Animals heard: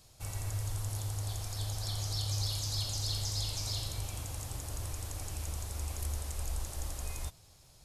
Ovenbird, Wood Thrush